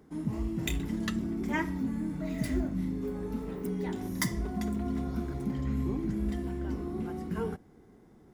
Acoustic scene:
crowded indoor